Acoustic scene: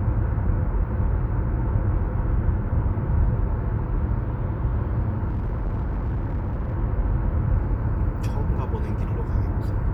car